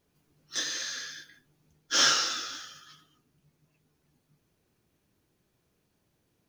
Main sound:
sigh